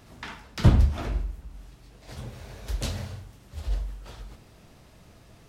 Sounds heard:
window open close